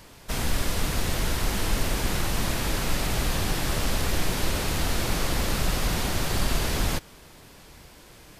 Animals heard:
Black-throated Green Warbler